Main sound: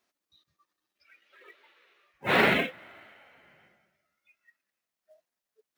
sigh